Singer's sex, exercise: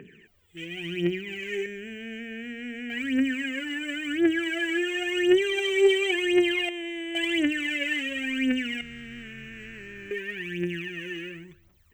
male, scales